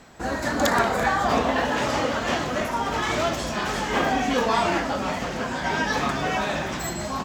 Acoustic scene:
crowded indoor